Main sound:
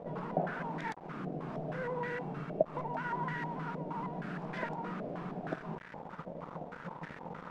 mosquito